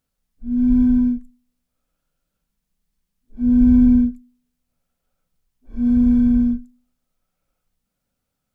Blowing on the mouth of a Mich Ultra organic beer bottle. The last several unfortunately include my breathing into the mic.
beer, blow, glass